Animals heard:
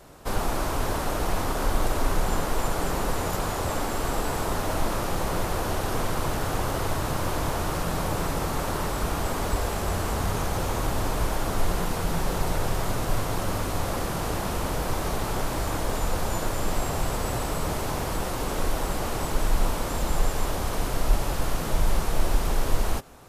Golden-crowned Kinglet